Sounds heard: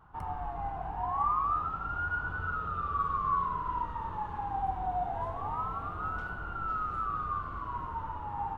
motor vehicle (road), siren, vehicle, alarm